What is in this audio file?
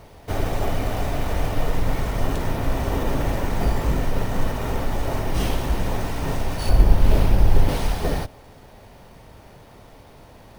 recorded on a Sydney train, heading to central station. Ambient sound of train stopping, announcement made inside and outside of train, and then the sound of train leaving station.